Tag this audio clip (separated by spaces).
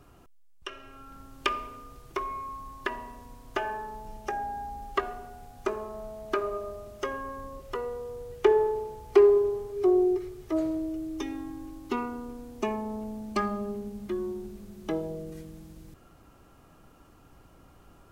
ancient Iron